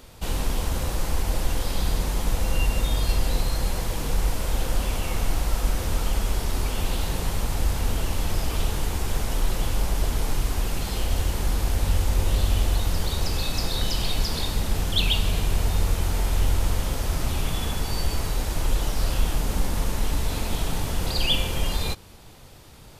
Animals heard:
Hermit Thrush, Ovenbird, Red-eyed Vireo